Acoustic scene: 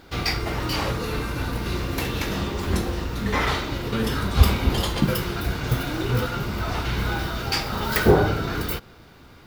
restaurant